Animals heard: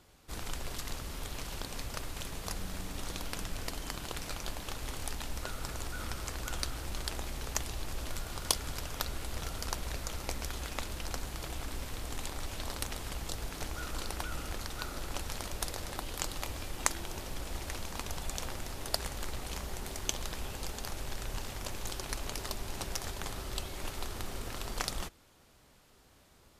American Crow